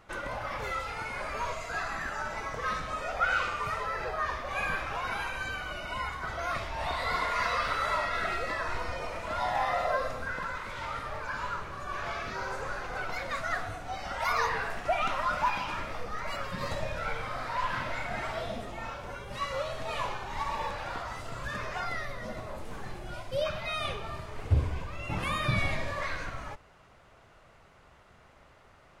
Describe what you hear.
Elementary school playground at recess; lots of happy shrieks. Louder and screamier in first half, quieter in second. Recorded with Microtrack recorder.
children, exterior, joy, kids, outdoors, play, playground, shrieks, yells